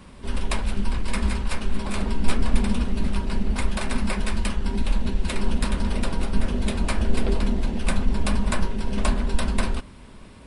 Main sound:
fire